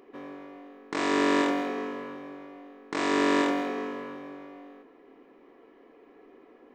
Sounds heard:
alarm